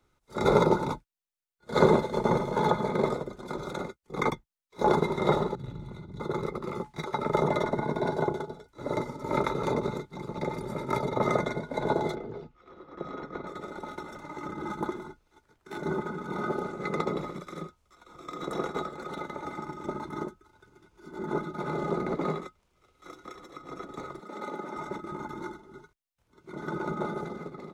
stone tile dragging friction scrape m10
Scraping heavy stone tiles against each other. Recorded with Sony PCM m10
heavy, scrape